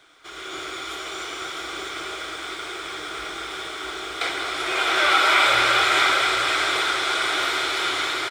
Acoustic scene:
subway